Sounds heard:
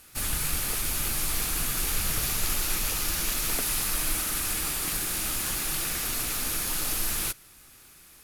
thunder, rain, water, thunderstorm